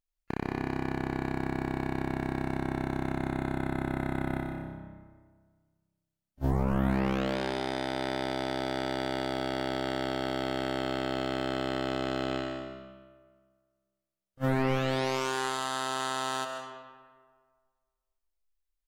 EVOLUTION EVS-1 PATCH 076
Preset sound from the Evolution EVS-1 synthesizer, a peculiar and rather unique instrument which employed both FM and subtractive synthesis. This bass sweep sound is a multisample at different octaves.
preset, sweep, evs-1, synthesizer, synth, bass, evolution, patch